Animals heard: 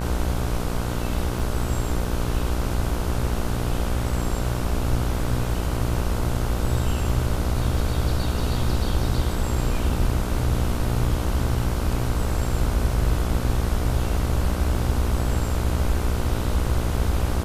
Hermit Thrush, Ovenbird, Red-eyed Vireo